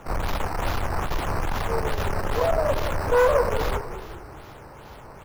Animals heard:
Golden-crowned Kinglet, Mourning Dove